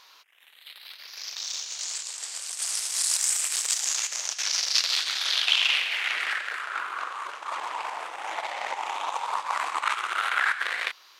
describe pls
This is a so called "whoosh-effect" which is often used in electronic music. Originally it´s a 6-bars sample at 130
It´s a sample from my sample pack "whoosh sfx", most of these samples are made with synthesizers, others are sounds i recorded.
fx, woosh, swash, electronic, music, synthesizer, whoosh, sfx, swoosh, swosh, swish